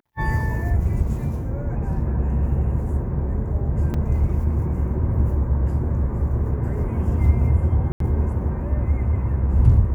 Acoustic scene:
car